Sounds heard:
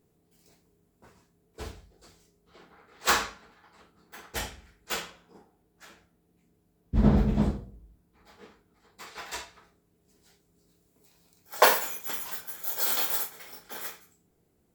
door open close, keychain